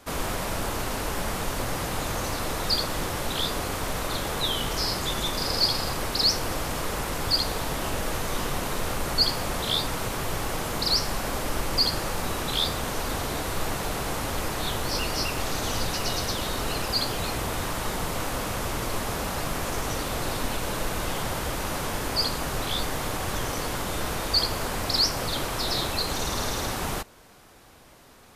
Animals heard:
Dusky Flycatcher, Fox Sparrow, Western Tanager